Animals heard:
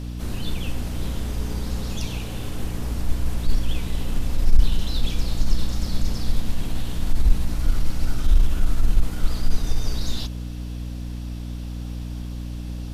American Crow, Chestnut-sided Warbler, Eastern Wood pewee, Ovenbird, Red-eyed Vireo